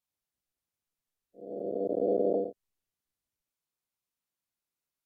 Electric Arc
Is a typical electric sound that you hear if a high voltage spark is created.
Created with "pure data" (with my own patch which bases on Pulsar Synthesis) and recorded with Audacity.
arc, electric, electric-arc, high-voltage, ladder-sound, sparks